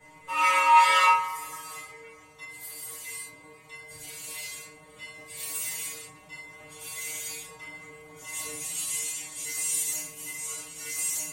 A train whistle from a locomotive, recorded with a Sony Ericosson Xperia Arc
train, railroad, horn